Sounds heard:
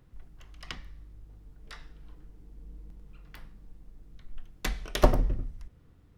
door, domestic sounds and home sounds